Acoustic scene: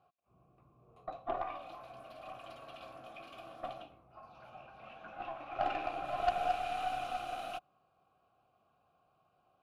restroom